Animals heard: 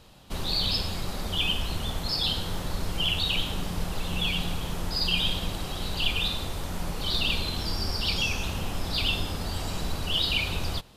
Black-throated Blue Warbler, Black-throated Green Warbler, Dark-eyed Junco, Ovenbird, Red-eyed Vireo